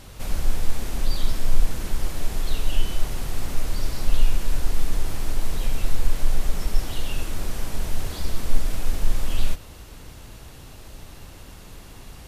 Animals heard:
Red-eyed Vireo